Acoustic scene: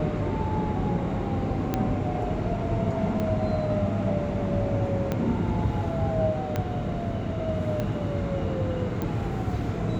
subway